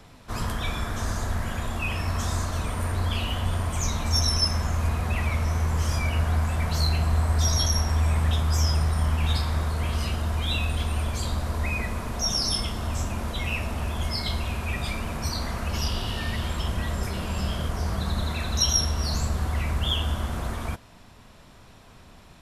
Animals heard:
Gray Catbird, Red-winged Blackbird, Song Sparrow